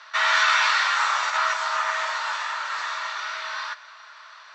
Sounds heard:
footsteps, vacuum cleaner